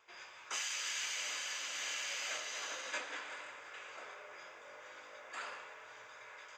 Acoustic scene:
subway